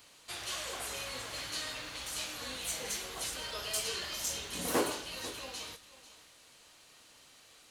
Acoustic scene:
cafe